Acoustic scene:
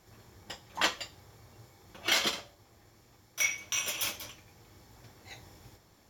kitchen